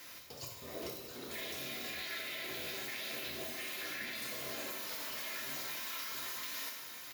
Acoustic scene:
restroom